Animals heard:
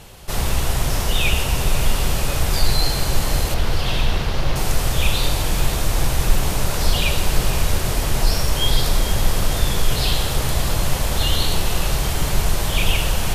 Blue Jay, Broad-winged Hawk, Red-eyed Vireo